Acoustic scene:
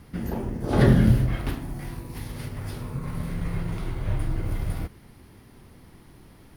elevator